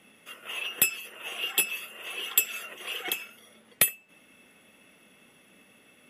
Stirring tea
mug, tea, ceramic, stirring